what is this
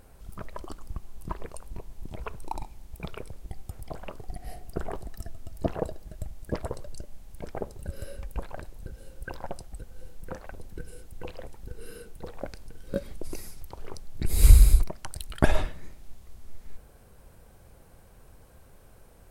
Me drinking a glass of water
glass-of-water, drink, liquid, drinking, water